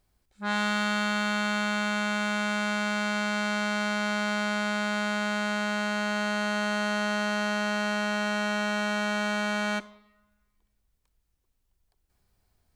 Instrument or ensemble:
accordion